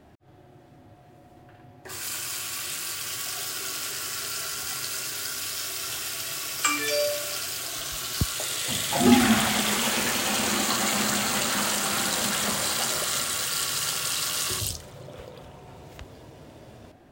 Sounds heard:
phone ringing, running water, toilet flushing